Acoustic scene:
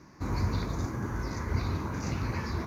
park